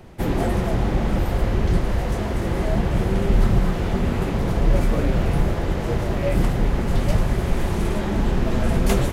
TRAM Metropolitano de Alicante
Recorded with a Zoom H5 on a tram L1 between Benedorm and Alicante approaching and passing the following stations La Vila Joiosa, Paradís and Venta Lamus at around 6pm 5th April.
jingle, Spain, tram-doors, Tram